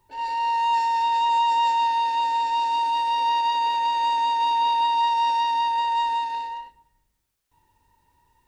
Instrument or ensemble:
violin